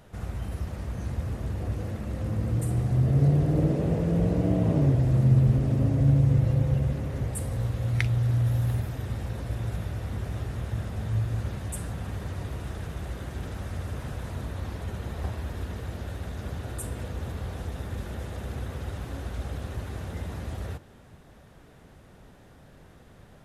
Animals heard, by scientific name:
Microcentrum rhombifolium